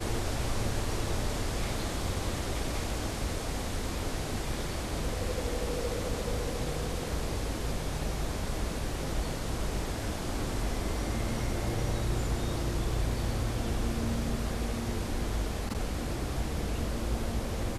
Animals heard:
Song Sparrow